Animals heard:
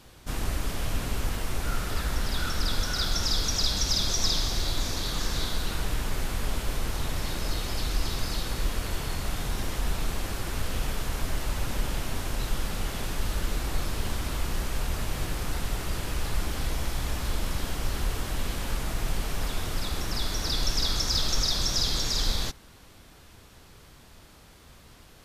American Crow, Black-throated Green Warbler, Ovenbird